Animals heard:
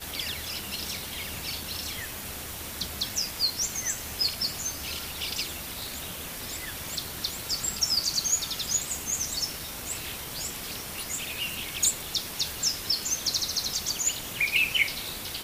Amethyst Sunbird